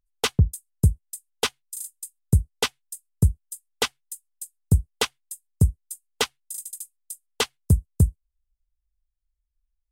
Hip-hop drum loop at 201bpm